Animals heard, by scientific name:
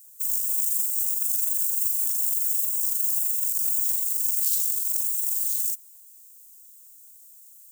Stauroderus scalaris